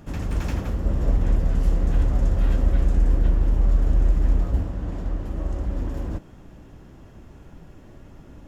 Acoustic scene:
bus